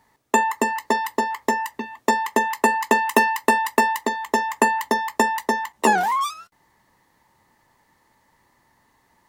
The sound that a comic makes when a character is looking around.